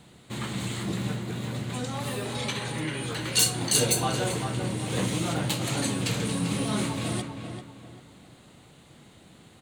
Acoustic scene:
crowded indoor